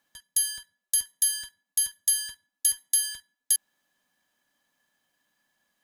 triangle-140-bpm-003
triangle, 140-bpm, loop